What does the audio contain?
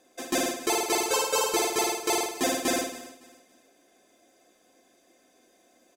An 8-bit winning jingle sound to be used in old school games. Useful for when finishing levels, big power ups and completing achievements.